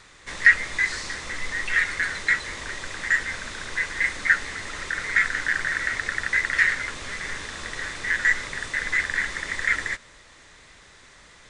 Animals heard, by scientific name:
Boana bischoffi